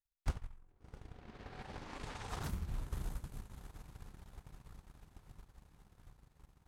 Mage FireBall Skill
Pyroblast, spell, effect, mage, Flamestrike, Blast, flame, Ignite, burn, fire, fireball, burning, Scorch